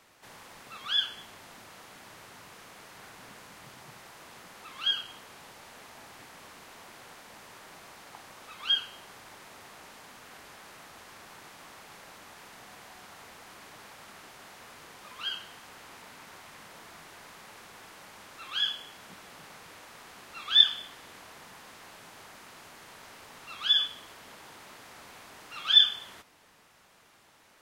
Tawny Owls 4
A stereo field-recording of female Tawny Owls (Strix aluco) screeching, a male joins in briefly at 46s. Recorded on a breezy night, the male was to the right of the mics when I set up the equipment . Rode NT-4+Dead Kitten > FEL battery pre-amp > Zoom H2 line in.
bird, birds, field-recording, hoot, hooting, owl, owls, screech, stereo, strix-aluco, tawny-owl, xy